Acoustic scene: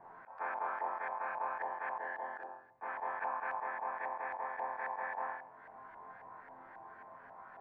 kitchen